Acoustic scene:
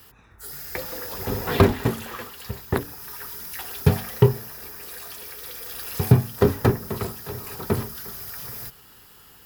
kitchen